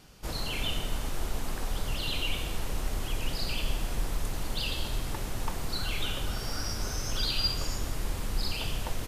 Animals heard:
Black-throated Green Warbler, Red-eyed Vireo